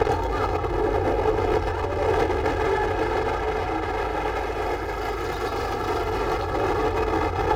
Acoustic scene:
residential area